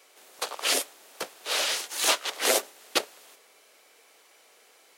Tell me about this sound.
Torka av skor
The sound of me wiping my shoes.